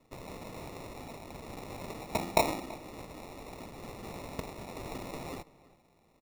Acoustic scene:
restroom